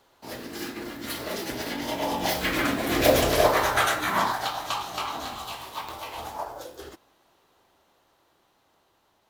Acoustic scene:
restroom